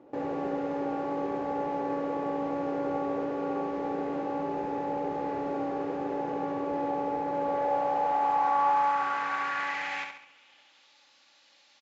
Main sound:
fan